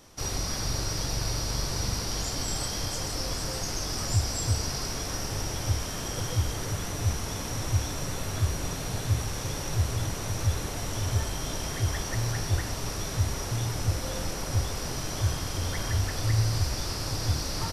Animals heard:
Andean Emerald